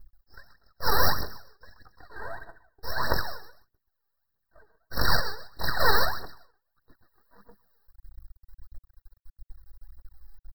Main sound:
sniff